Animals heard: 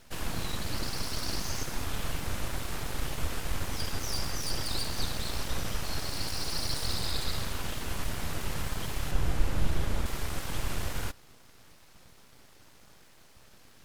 Black-throated Blue Warbler, Louisiana Waterthrush, Pine Warbler, Red-eyed Vireo